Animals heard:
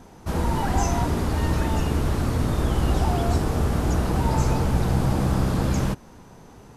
Rufous-capped Warbler